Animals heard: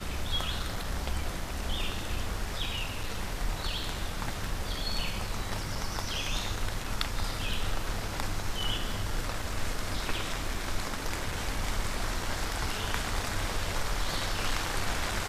Black-throated Blue Warbler, Red-eyed Vireo